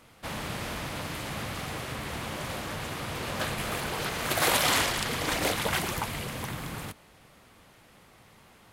Indian Ocean - closeup
Recorded at Kenya, Mombasa, Shanzu Beach on a windy day in July 2012. Sound of waves in a medium strength breeze, distinct gentle water splashing and occasional bird voices. XY stereo recording with mics placed on the coral rocks.
rumble, seaside, breeze, sea, field-recording, wind, beach, coast, shore, water, ocean, wave, waves